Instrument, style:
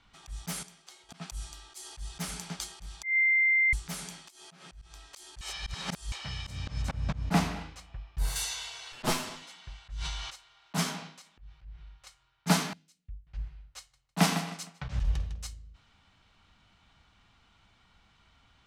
drum kit, rock